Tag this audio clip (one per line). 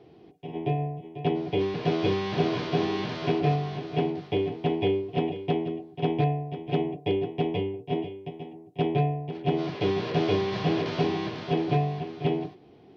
amp
amplifier
effect
electric-guitar
gate
gated
guitar